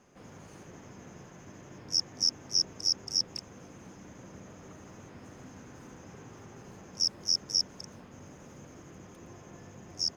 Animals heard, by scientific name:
Eumodicogryllus bordigalensis